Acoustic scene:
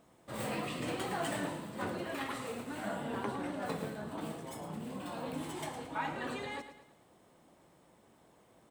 restaurant